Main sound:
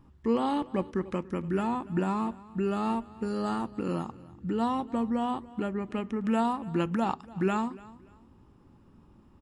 speech